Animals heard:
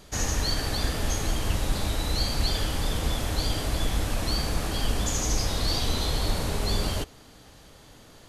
American Goldfinch, Black-capped Chickadee, Eastern Wood-Pewee, Pileated Woodpecker